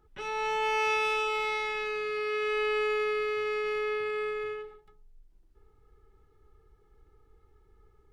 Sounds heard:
bowed string instrument, musical instrument, music